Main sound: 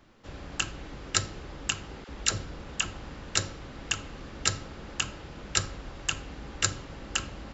valve